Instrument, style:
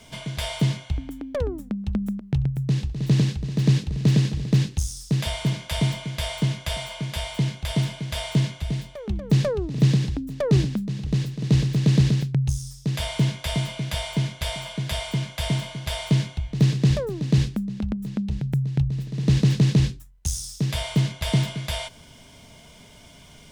drum kit, afrocuban